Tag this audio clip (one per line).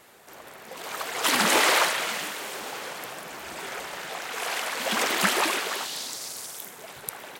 atmosphere
beach
sand
sea
small